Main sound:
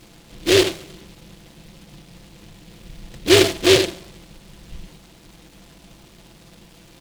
dog bark